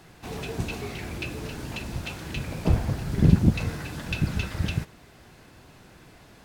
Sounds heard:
wind, ocean, boat and water vehicle, water, vehicle